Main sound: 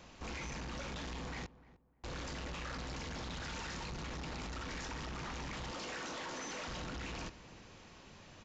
pump